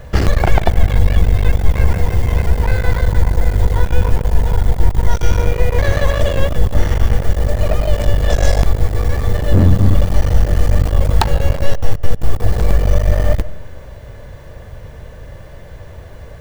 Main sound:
mosquito